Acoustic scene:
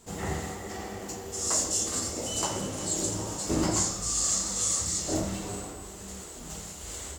elevator